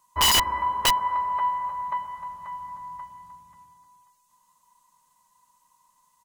One high pitched tone, part of Piano moods pack.
delay, piano